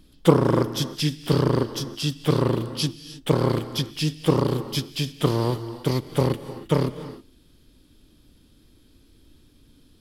Beat Box Fail Loop 60 BPM
mouth, beats, beat-box, beat, beatbox, improv, dare-19